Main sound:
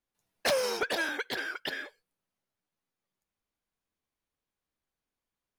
cough